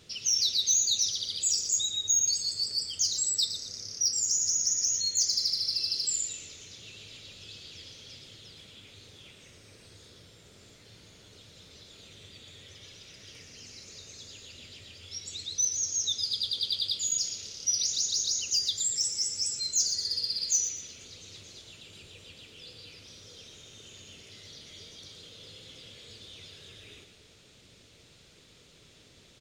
Wren (Troglodytes troglodytes) singing in a forest of the northern Sauerland region in Germany at a rainy dawn (5:30 am) in May. Vivanco EM35 on parabolic dish with preamp into Marantz PMD 671.